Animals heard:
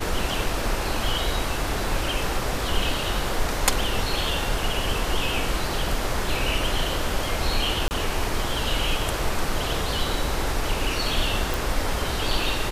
Red-eyed Vireo